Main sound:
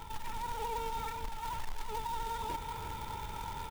mosquito